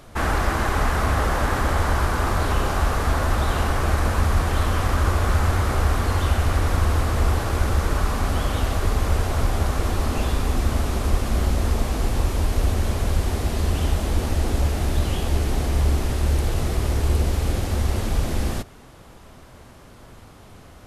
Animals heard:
Red-eyed Vireo